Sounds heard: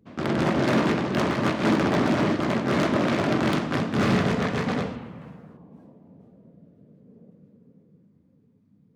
gunshot and gunfire, fireworks, explosion